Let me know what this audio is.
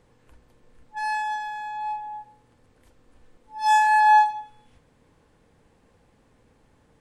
Rotating a metallic chair